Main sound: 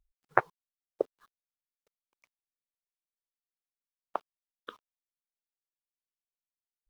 cough